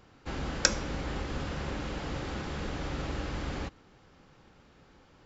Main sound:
valve